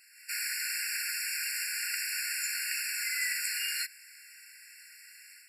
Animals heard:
Hermit Thrush, Red-eyed Vireo